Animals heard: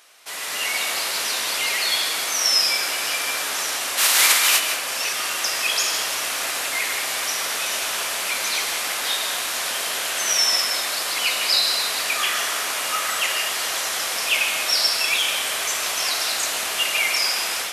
Gray Catbird, Red-winged Blackbird